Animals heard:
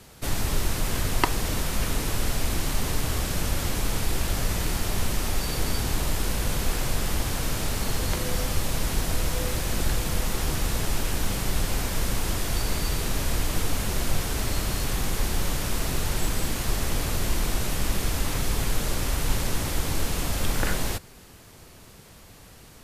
Black-throated Green Warbler, Brown Creeper, Mourning Dove